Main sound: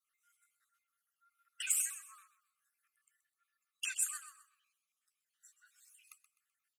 sneeze